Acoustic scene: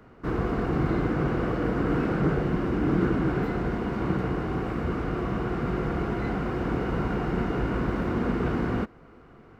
subway